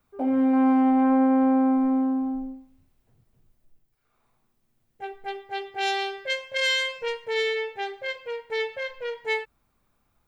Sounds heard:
brass instrument, musical instrument, music